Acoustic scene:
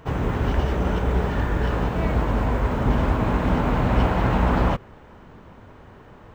residential area